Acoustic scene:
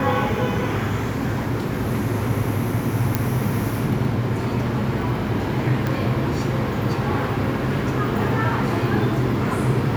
subway station